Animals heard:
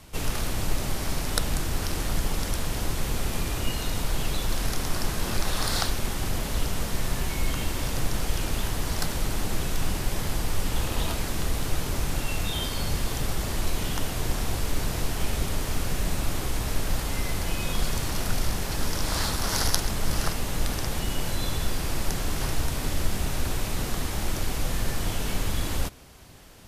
Hermit Thrush